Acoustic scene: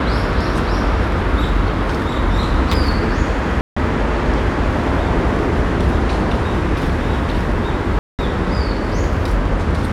park